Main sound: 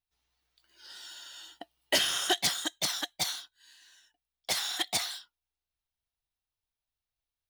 cough